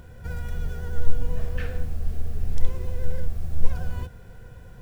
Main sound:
mosquito